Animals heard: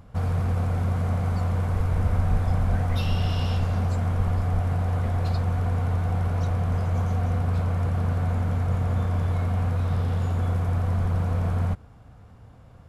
Red-winged Blackbird